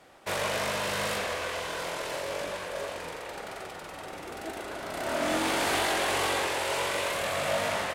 leaf blower outdoors